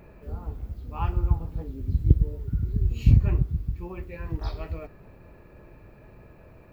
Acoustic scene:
park